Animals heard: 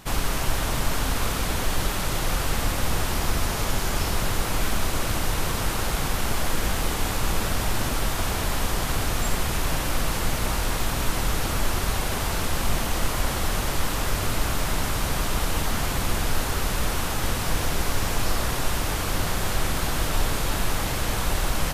Northern Parula